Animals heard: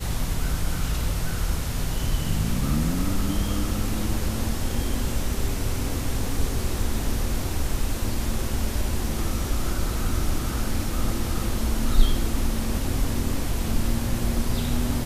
American Crow, Blue Jay, Blue-headed Vireo